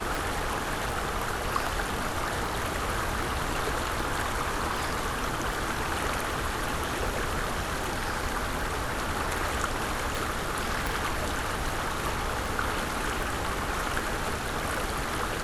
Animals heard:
American Woodcock